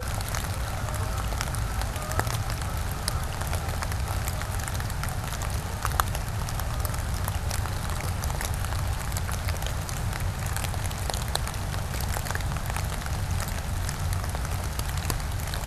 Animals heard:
Canada Goose